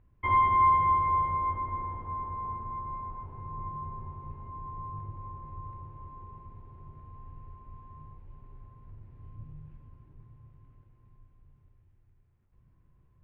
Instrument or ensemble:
grand piano